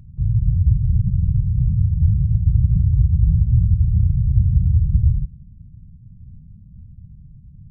Large-fire-drone
Made by filtering several times a large fire sound
Fire, forest, low-pitched